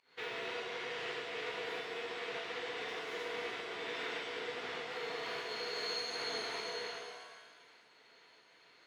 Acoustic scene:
subway